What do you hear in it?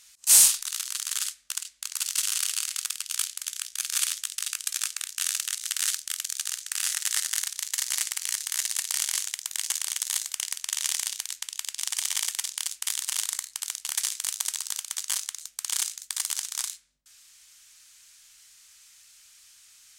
strange sound nails on a plexi plate
Strange sound made with small nails falling slowly on a plate of Plexiglas. Crackling.
crackling, fizzy, strange